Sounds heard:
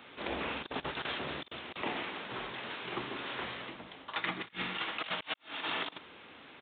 door open close, footsteps, keychain